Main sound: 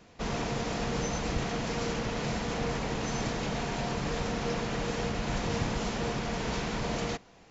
fan